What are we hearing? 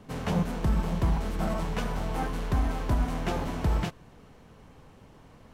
Hello and welcome!
Before creating my game, I've created music.
Unfortunately, it turned out that the created music does not match the atmosphere of the game I'm working on in any way.
If you think that the soundtracks might be useful to you, please use it!
I am 1 dev working on the game called Neither Day nor Night.
Check it out!
(And preferably a link to the Steam or Twitter if possible!)
Enjoy, and have a good day.
#NeitherDaynorNight #ndnn #gamedev #indiedev #indiegame #GameMakerStudio2 #adventure #platformer #action #puzzle #games #gaming